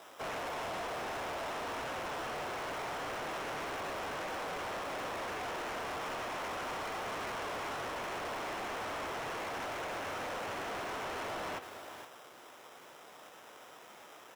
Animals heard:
Northern Cardinal